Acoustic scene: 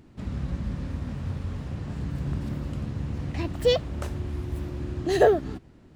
residential area